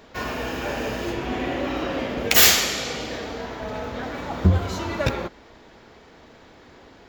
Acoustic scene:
crowded indoor